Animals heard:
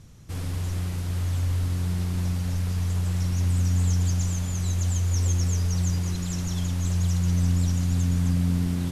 Rufous-capped Warbler